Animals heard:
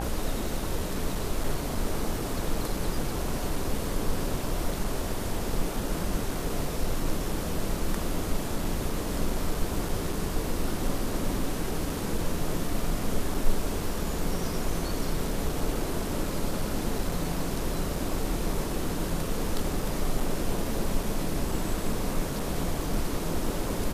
Black-throated Green Warbler, Blackpoll Warbler, Brown Creeper, Winter Wren